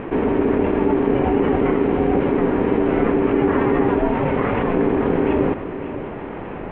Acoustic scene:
bus